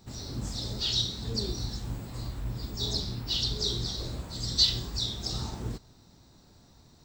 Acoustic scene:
residential area